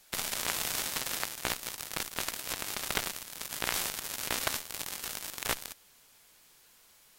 A cheesy AM/FM/TV/CB/WEATHERBAND radio plugged into the dreadful microphone jack on the laptop out on the patio.
interference, radio